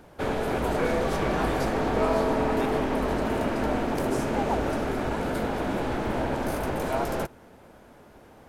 sagrada familia cathedral in the middel
This recording is done with the roalnd R-26 on a trip to barcelona chirstmas 2013.
ambience, atmosphere